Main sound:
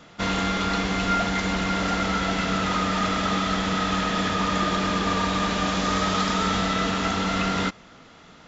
pump